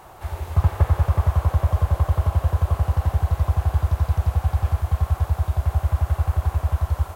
AJS M 350 cm3, vm 1952. Lähestyy metsäpolulla, ajaa hitaasti ohi ja etääntyy. Pakoputki pärisee.
Paikka/Place: Suomi / Finland / Kitee / Kesälahti
Aika/Date: 19.07.1982